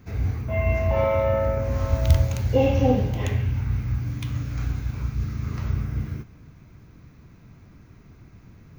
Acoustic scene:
elevator